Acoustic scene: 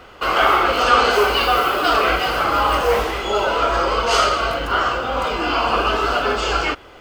cafe